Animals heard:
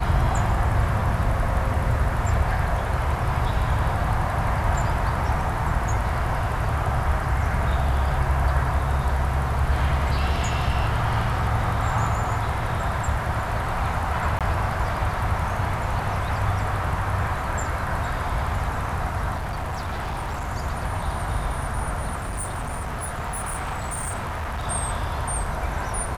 Tufted Titmouse